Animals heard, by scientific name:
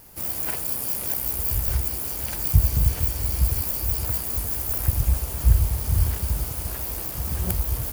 Gampsocleis glabra